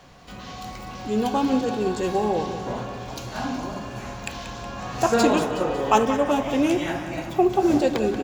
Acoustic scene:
restaurant